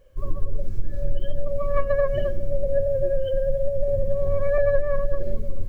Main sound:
mosquito